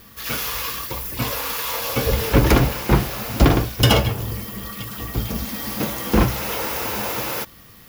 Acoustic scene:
kitchen